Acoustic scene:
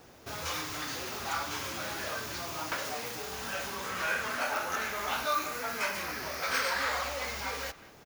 restaurant